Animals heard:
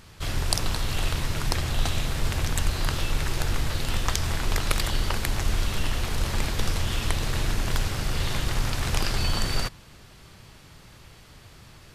Broad-winged Hawk, Red-eyed Vireo